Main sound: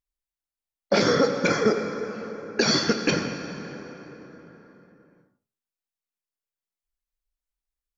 cough